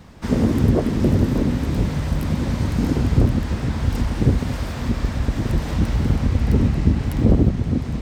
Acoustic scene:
street